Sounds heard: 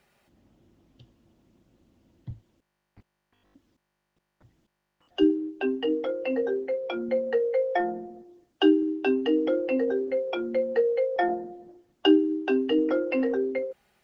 phone ringing